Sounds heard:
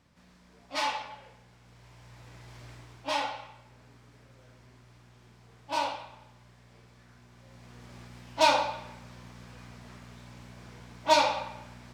bird, wild animals, animal